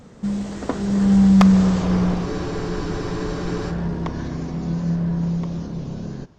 Spectre Ambient Soundscape
nightmare, spectre, phantom, Dreamscape, bogey, ghost, suspense, terrifying, anxious, horror, scary, Ambient, haunted, halloween, drama, spooky, thrill, fearful, terror, sinister, fear, dramatic, creepy